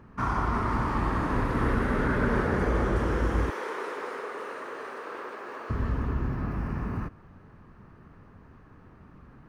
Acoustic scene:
street